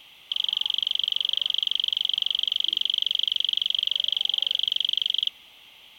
Strong cricket call in foreground, dogs barking in the distance. Sennheiser MKH60 + MKH30 into Shure FP24 preamp, Edirol R09 recorder
cricket, south-spain, nature, spring, field-recording, night, insects